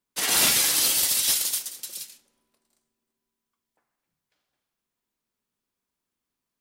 Windows being broken with vaitous objects. Also includes scratching.
breaking-glass, break, window